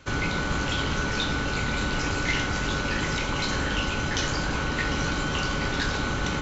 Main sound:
pump